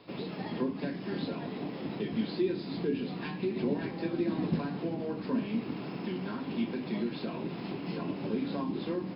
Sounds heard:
subway and metro and underground, rail transport, vehicle